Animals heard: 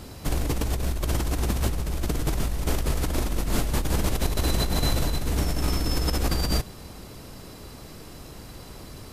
White-throated Sparrow